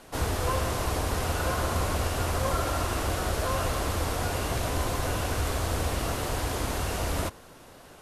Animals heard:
Canada Goose